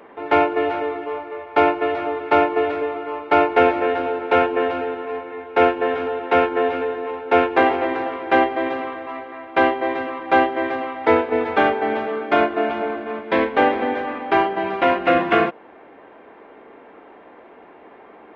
Piano loop 120
sampler, piano